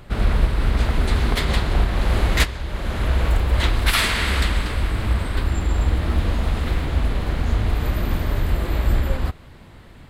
Westminster - Big Ben
ambiance, ambience, ambient, atmosphere, background-sound, city, field-recording, general-noise, london, soundscape